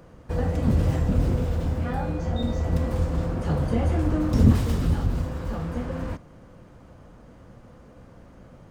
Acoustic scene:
bus